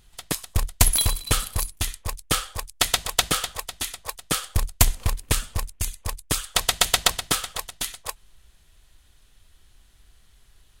The 60-second ticking countdown effect.
60, tick, free, seconds, time, countdown, effect